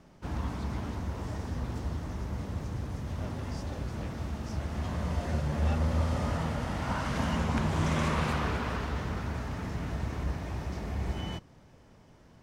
Upper East Side Intersection
Shot a timelapse at this location and captured this ambient sound with my phone to add some depth to my timelapse.